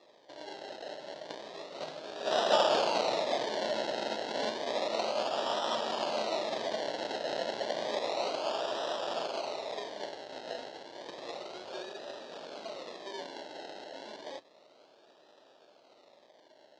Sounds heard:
toilet flushing